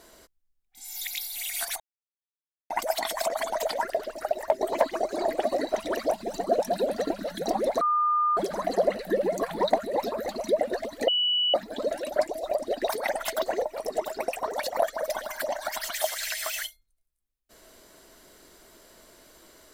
Bubbles Descend & Ascend
Long sequence using air can in glass of water descending into glass of water and also coming back up again